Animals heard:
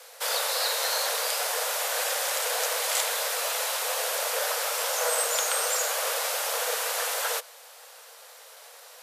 Black-throated Blue Warbler, Blackburnian Warbler